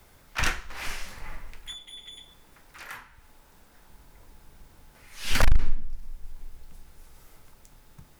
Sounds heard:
slam, alarm, door, domestic sounds and home sounds